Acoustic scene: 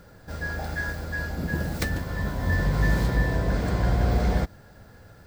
car